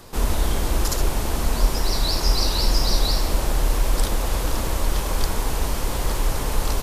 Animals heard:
Common Yellowthroat